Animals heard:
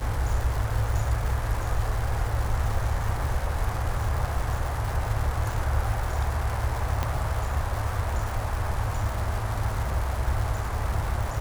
Northern Cardinal